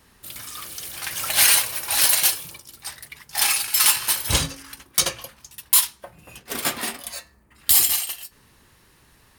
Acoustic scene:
kitchen